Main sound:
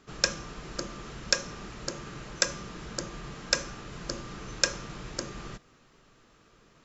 valve